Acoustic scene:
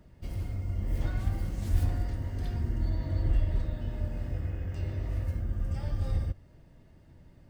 car